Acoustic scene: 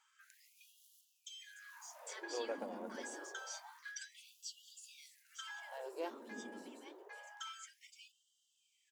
car